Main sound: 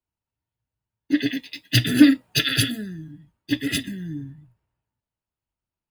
throat clearing